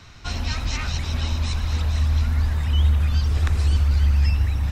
Recorded on an MP3 player using the voice recorder. Recorded at the Concord RSL Women's Bowling Club on a Sunday. Recordings of bowls ambience, includes birds and talking.
australia, birds, english, field, grass, recording, sport